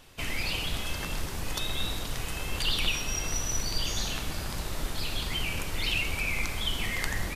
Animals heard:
Black-throated Green Warbler, Red-breasted Nuthatch, Red-eyed Vireo, Rose-breasted Grosbeak